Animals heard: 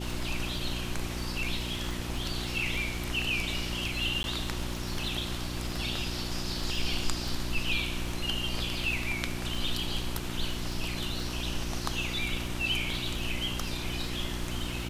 American Robin, Black-throated Blue Warbler, Ovenbird, Red-eyed Vireo